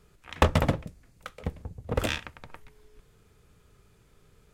digital telephone
Phone clambering. Sound recorded in a small studio room.